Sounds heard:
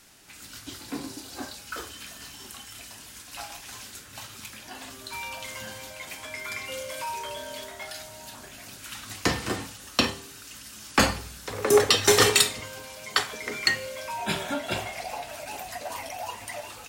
cutlery dishes, phone ringing, running water